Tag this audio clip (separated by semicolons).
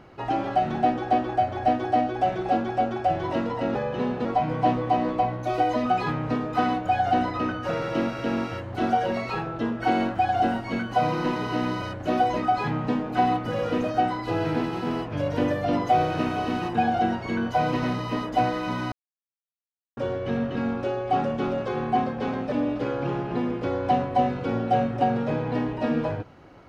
1906; antique; arcade; coin-operated; earthquake; field-recording; fire; Fishmans; game; historic; keys; machine; marvel; Mecanique; mechanical; Musee; museum; music-box; old; old-time; orchestrion; piano; player; player-piano; San-Francisco; survivor; Sutro; upright-grand; vintage; Wharf